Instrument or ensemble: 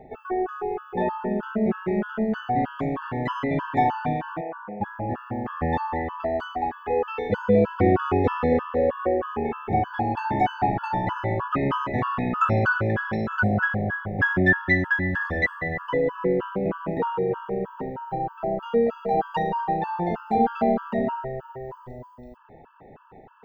solo piano